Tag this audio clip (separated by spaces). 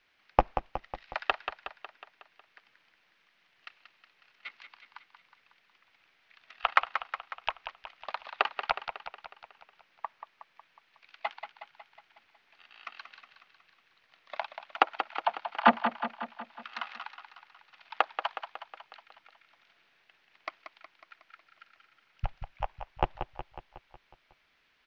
field-recording craking ice